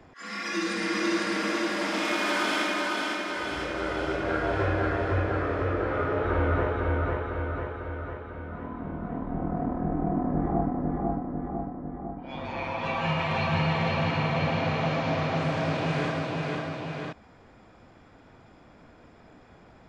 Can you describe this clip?
A scary haunting ghostly style pad